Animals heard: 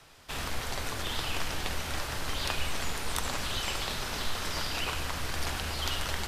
Blackburnian Warbler, Ovenbird, Red-eyed Vireo